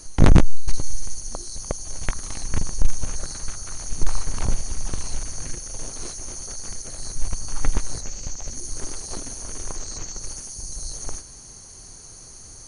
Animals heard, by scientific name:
Leptodactylus latrans